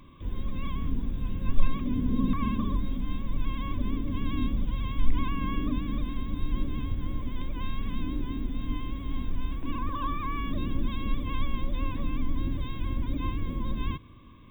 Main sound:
mosquito